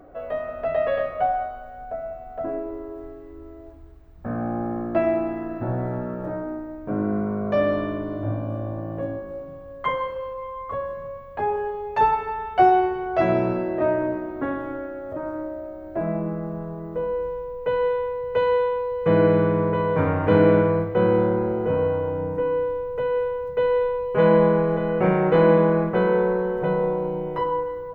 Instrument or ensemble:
solo piano